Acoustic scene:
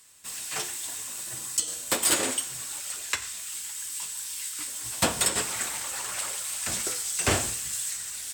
kitchen